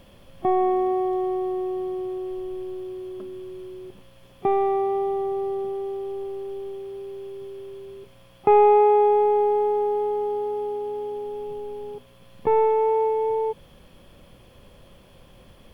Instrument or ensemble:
electric guitar